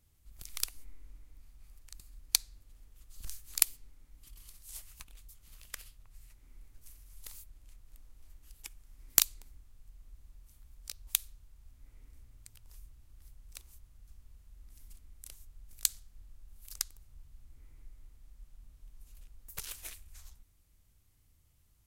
roll of money exchanging hands
Roll of money wrapped in a rubber band exchanging hands. Many takes.
foley, hands